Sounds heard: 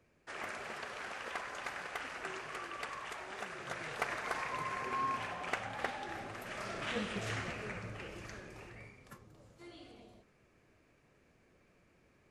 applause, human group actions